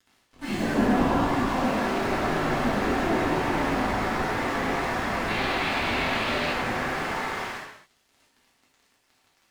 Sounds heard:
applause, crowd, human group actions